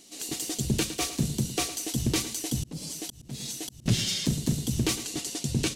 another jungle drum beat....twisted chopped bounced cut